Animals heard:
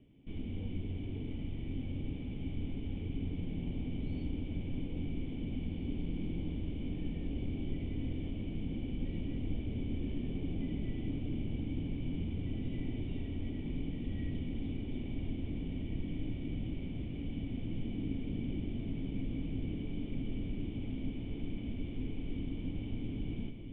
Black-throated Green Warbler, Blue Jay, Ovenbird